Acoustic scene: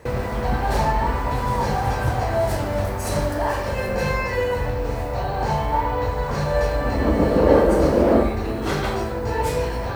cafe